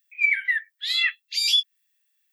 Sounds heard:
bird, wild animals, animal